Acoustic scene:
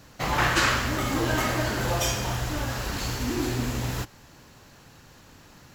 restaurant